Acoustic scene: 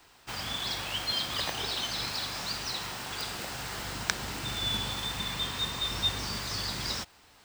park